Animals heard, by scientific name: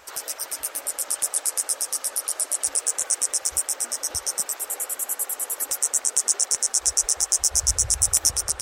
Atrapsalta collina